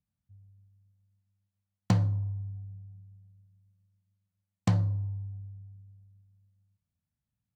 Ganon Mid Tom Drum
Mid tom drum hit with ringing EQ'd out